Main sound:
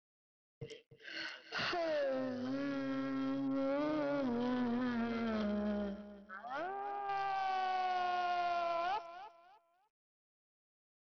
sigh